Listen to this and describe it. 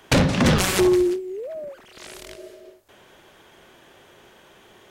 Electrified percussion short cataclysm